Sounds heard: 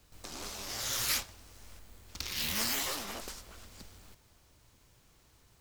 zipper (clothing), domestic sounds and home sounds